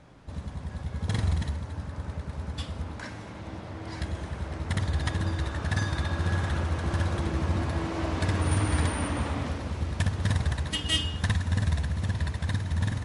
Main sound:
motorcycle